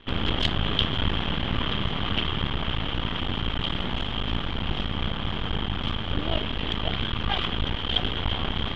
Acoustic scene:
residential area